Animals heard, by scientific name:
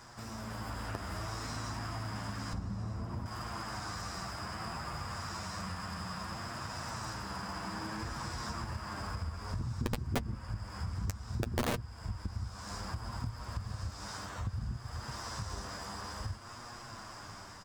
Neotibicen robinsonianus